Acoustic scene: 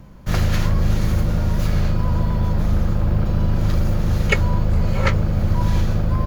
car